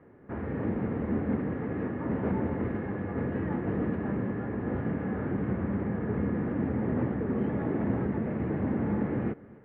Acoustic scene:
subway